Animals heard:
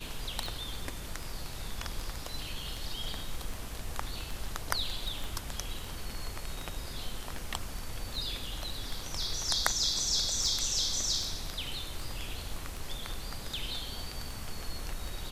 Black-capped Chickadee, Eastern Wood pewee, Ovenbird, Red-eyed Vireo